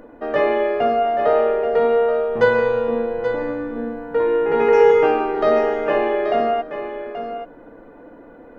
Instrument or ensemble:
solo piano